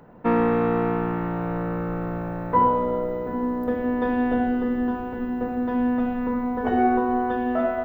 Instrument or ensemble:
solo piano